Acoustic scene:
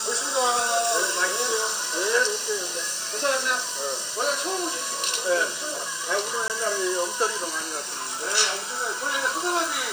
restaurant